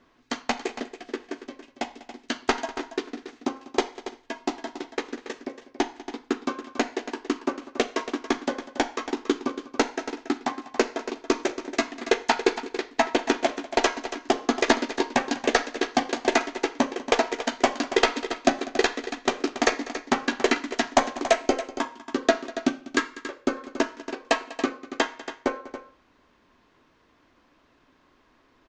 Bongo track 120 BPM solo
Here's a bongo track I performed and recorded that was used in an ethnic style tribal track. You can drop this on the timeline at 120 BPM. It's an 8th note triplet feel in 4/4 time and it will line right up. Plenty of good stuff to pull from here. Enjoy!